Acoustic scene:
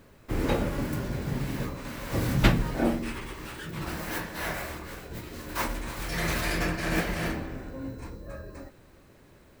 elevator